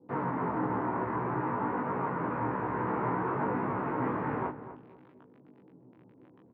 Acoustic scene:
street